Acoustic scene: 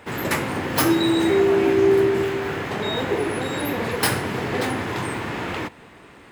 subway station